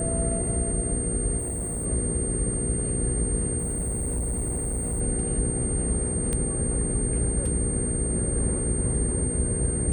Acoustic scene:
subway